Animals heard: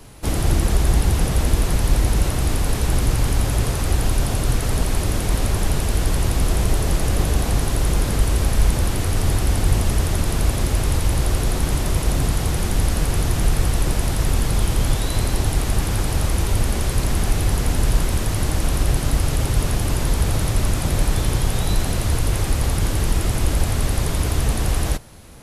Eastern Wood-Pewee